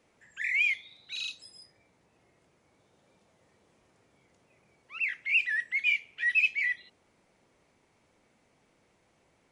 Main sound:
bird chirp